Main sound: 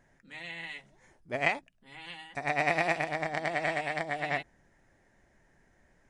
sheep or goat bleat